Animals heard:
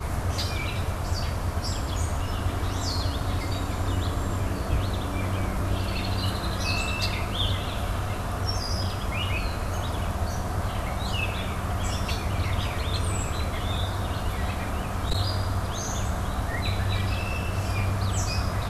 Gray Catbird, Red-eyed Vireo, Red-winged Blackbird